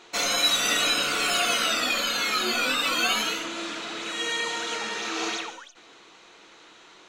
Rusty Spring Phase
Heavily processed VST synth sounds using various phasers, reverbs and filters.
Spring, Metallic, Space, Metal, Rust